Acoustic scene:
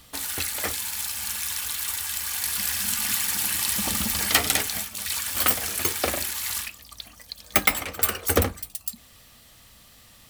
kitchen